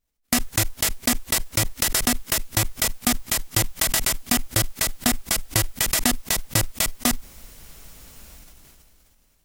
MusiTech MK-3001 rhythm rhumba
The electronic rhumba rhythm from a MusiTech MK-3001 keyboard. Recorded through a Roland M-120 line-mixer.
MusiTech, electronic, beat, loop, rhythm, MK-3001, keyboard